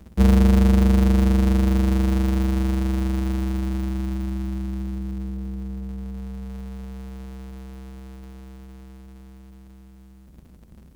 C minor E (6th) string 8th fret, A (5th) string 6th fret, D (4th) string 5th fret. If any of these samples have any errors or faults, please tell me.